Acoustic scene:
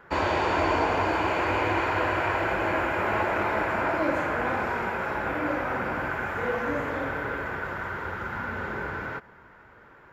subway station